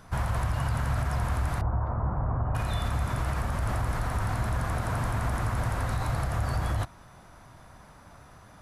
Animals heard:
Gray Catbird, Red-winged Blackbird, Wood Thrush